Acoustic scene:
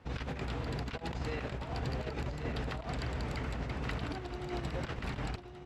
crowded indoor